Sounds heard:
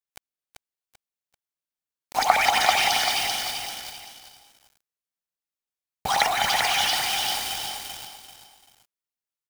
liquid